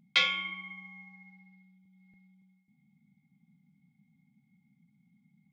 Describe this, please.
iron boom
a strike against a metal tube
tube, metal, bang